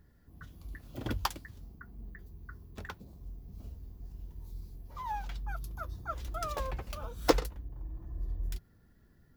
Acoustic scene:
car